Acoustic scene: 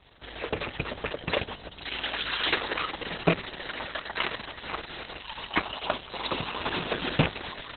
kitchen